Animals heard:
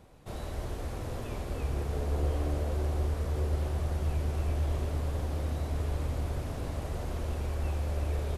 Tufted Titmouse